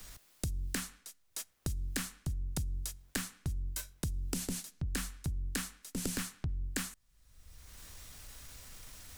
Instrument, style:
drum kit, rock